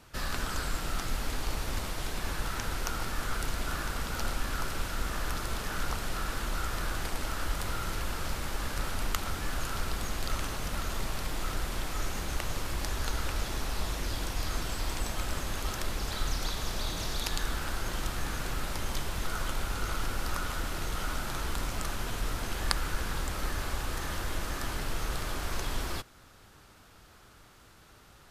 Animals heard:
American Crow, Ovenbird